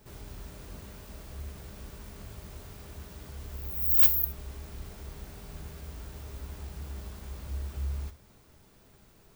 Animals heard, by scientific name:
Poecilimon artedentatus